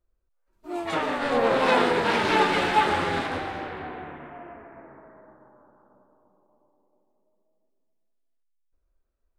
Spaceship Fly-by, A
Messing around with some of my old recordings. This was created by scraping a violin bow on the lid of a metal container, layering multiple of the recordings on top of one another, adding reverberation, and then pitch shifting.
An example of how you might credit is by putting this in the description/credits:
The sound was recorded using a "H1 Zoom recorder" on 28th January 2017 and edited on 20th July 2017 in Cubase.
by, fly, fly-by, flyby, pass, plane, scifi, ship, space, spaceship